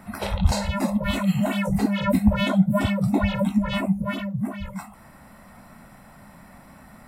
TONNA Julie 2015 2016 SpaceSounds-4
Theme : Not from the planet earth
Sound : Created with Audacity
Contents : one recorded file + one created
Pist 1 : recorded sound
Somebody stepping up the stairs
Volume : +5dB
Speed : x1,979 (to be 5sec)
Effect : Bass and treble (grave : 1dB, aigus : -3dB, volume : -1dB), Noise reduction (noise reduction : 30db, sensitivity : 15, frequency smoothing : 4)
Pist 2 : created sound
Generate > Tone > Carré > 200Hz ; Amplitude : 0,9
Volume : -10dB
Length : 5sec
Effect : Phaser (phases :10, dry/wet : 135, frequence LFO : 3, phase de départ LFO : 30, profondeur : 190, retour : 40%), Wahwah (LFO frequence : 2,3, start phase LFO : 110, profondeur : 63%, résonnance : 3,7, décalage de fréquence Wah : 15%), Fade In, Fade Out
Typologie (Cf. Pierre Schaeffer) :
V’’ (itération variée) + X (itération complexe)
Morphologie (Cf. Pierre Schaeffer) :
1- Masse : Son "cannelé"
2- Timbre harmonique : Brillant
3- Grain : Lisse
4- Allure : Pas de vibrato
5- Dynamique : Attaque violente puis relâchement graduel